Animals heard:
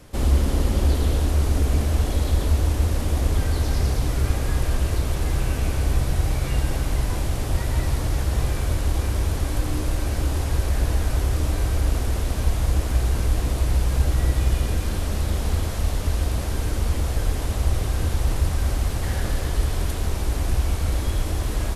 American Goldfinch